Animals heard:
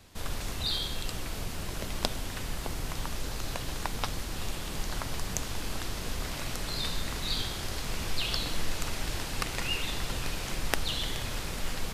Blue-headed Vireo